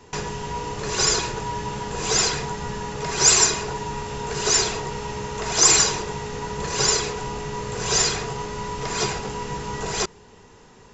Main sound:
slide rail